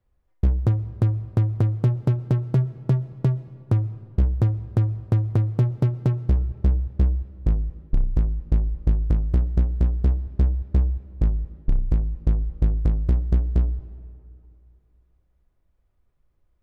This sound was created using "Sylenth1" synthesizer
BPM 128
4x4-Records, Bass, Deep, Donk, EDM, Electro, Future, House, Loop, Minimal, Stab, Sylenth1, Synth, Synthesizer, UK, Wobble